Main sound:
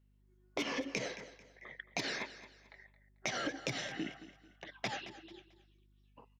cough